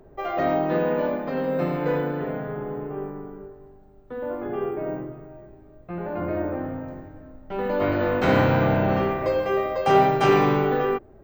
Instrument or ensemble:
solo piano